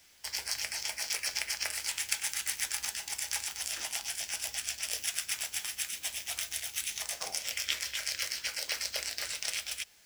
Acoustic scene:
restroom